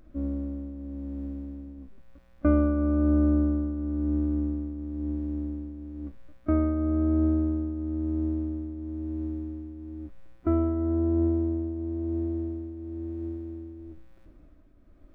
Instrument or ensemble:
electric guitar